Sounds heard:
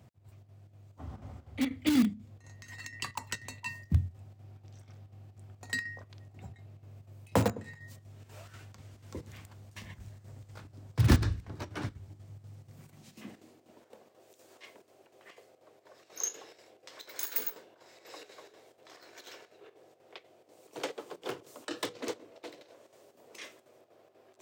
cutlery dishes, footsteps, window open close